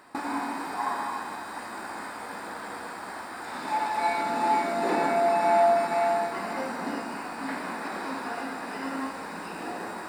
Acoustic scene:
subway station